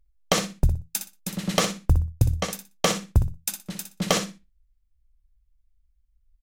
95 hip hop
layered snare with a straight8 hihat. bassdrum layered with a synth sound for extra pump.
drums, beat, sequenced